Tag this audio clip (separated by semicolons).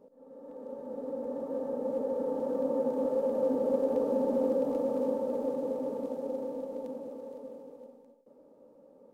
wind; granular; drone